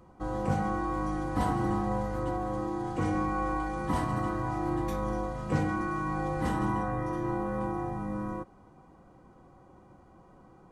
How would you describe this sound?
grandfather's clock
Sound of grandfather clock striking. The sound dies out and then the clock keeps on ticking for a while.
bell, clock, grandfather, grandfather-clock, grandfathers-clock, hour, tac, tic, tick, ticking, time